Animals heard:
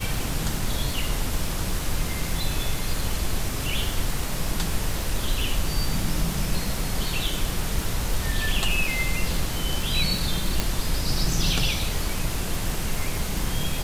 Chestnut-sided Warbler, Hermit Thrush, Red-eyed Vireo